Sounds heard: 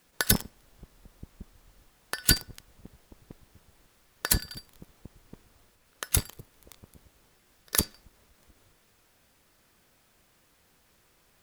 fire